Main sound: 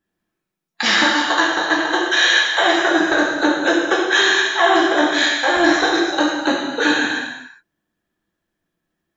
laughter